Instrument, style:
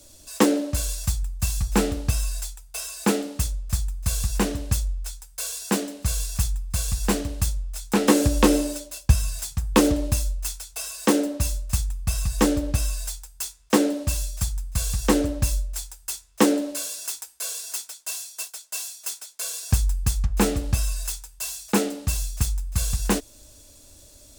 drum kit, hiphop